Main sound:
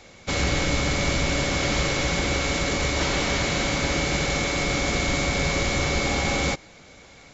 pump